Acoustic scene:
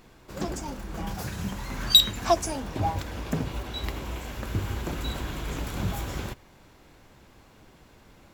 bus